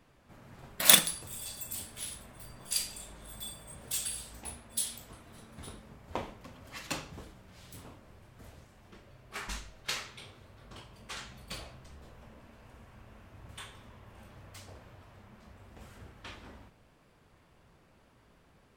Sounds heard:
door open close, footsteps, keychain